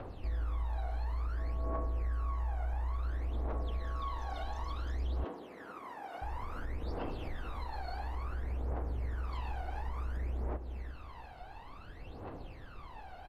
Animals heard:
Black-throated Blue Warbler, Eastern Wood pewee, Ovenbird, Red-eyed Vireo